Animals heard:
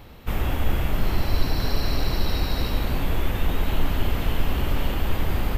Eastern Wood pewee, Ovenbird, Pine Warbler, Red-breasted Nuthatch